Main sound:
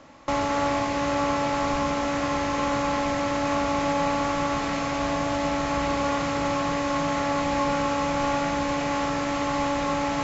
fan